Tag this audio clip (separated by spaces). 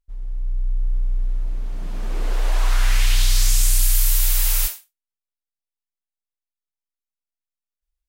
soundeffect dub-step stereo intro trailer effect dj sfx riser instrumental chord fx drop send podcast instrument loop mix interlude music radioplay electronic imaging fall broadcast noise deejay slam jingle radio